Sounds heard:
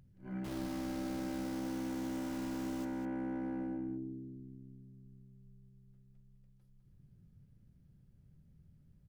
bowed string instrument, musical instrument, music